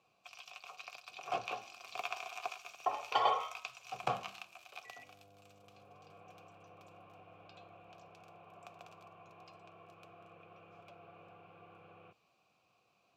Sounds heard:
cutlery dishes, door open close, microwave